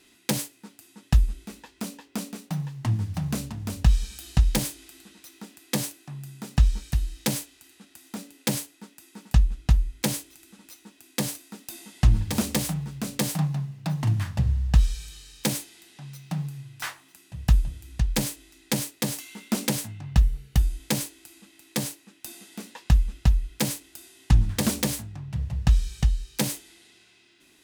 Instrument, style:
drum kit, rock